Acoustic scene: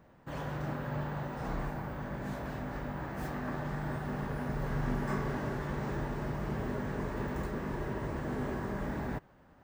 elevator